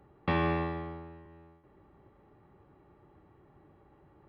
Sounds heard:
piano, keyboard (musical), musical instrument, music